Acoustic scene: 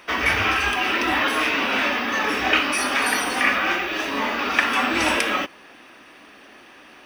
restaurant